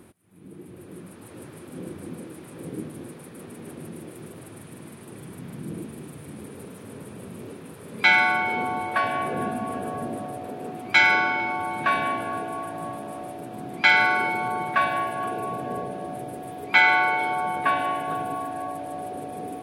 EXT Siguenza, Spain NIGHT: Cathedral church bells from the mountain
This is a recording of the Cathedral church bells in the historical town of Siguenza, Spain. This was recorded from the hilltop across from the town at 9:00pm in September 2019. The recording contains nature sounds, an airplane overhead, crickets, and the church bell sequence.
This is a clip from a longer recording that isolates the cathedral church bell sequence.
Recorded with Shure MV88 in Mid-side, converted to stereo.
travel, outside, background-sound, soundscape, bells, mountain, ambience, background, atmosphere, atmo, Spain, field-recording, night, atmospheric, ambient, church, Siguenza, ambiance, atmos, nature, cathedral, crickets